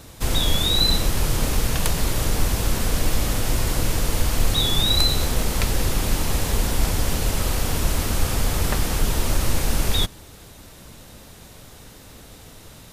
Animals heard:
Eastern Wood pewee